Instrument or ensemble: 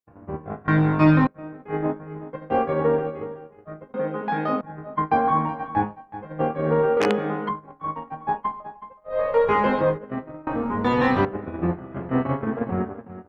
solo piano